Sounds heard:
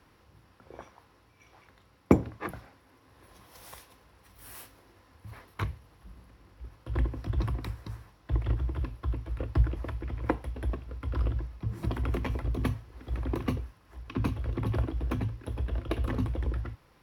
cutlery dishes, keyboard typing